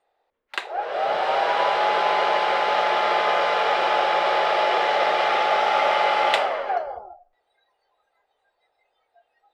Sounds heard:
domestic sounds and home sounds